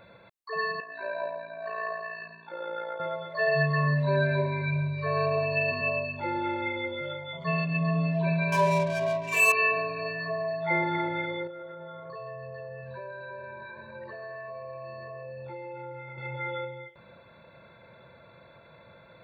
Audacity effects on tone and noise.
Forgiveness is a strength.
Audacity, Basic, Bing, Bong